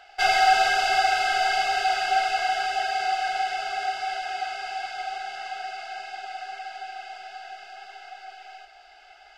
Made using tweaked samples and UVI Falcon.
All notes are hit in C, Different octaves.